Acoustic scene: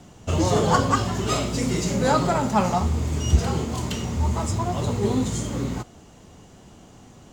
cafe